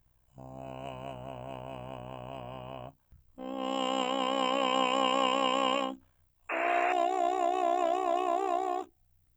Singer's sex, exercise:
male, long tones